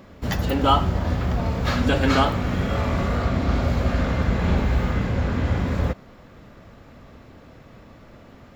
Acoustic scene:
restaurant